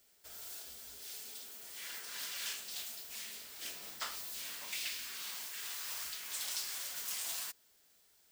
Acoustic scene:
restroom